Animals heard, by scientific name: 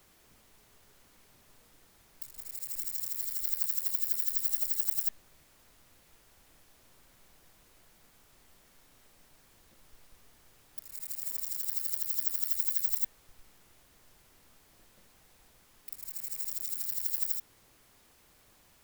Parnassiana parnassica